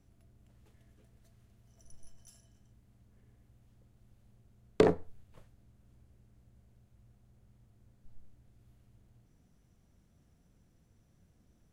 jar open close
Foley recording of picking a jar up off a table, opening it, closing it.